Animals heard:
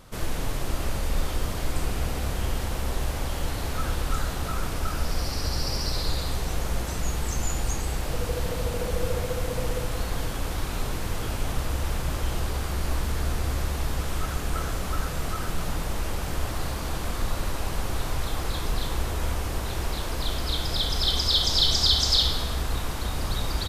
American Crow, Blackburnian Warbler, Ovenbird, Pine Warbler